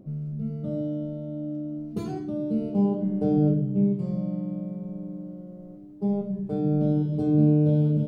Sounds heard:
guitar, plucked string instrument, musical instrument, music